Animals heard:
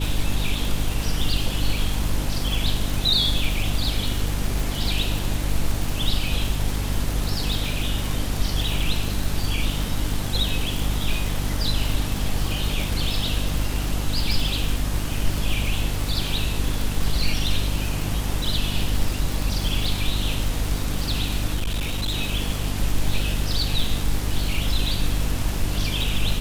Blue-headed Vireo, Red-eyed Vireo